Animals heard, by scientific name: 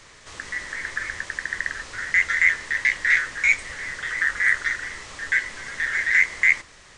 Boana bischoffi